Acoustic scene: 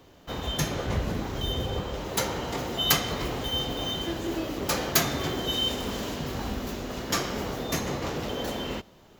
subway station